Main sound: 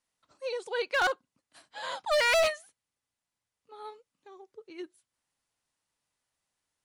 crying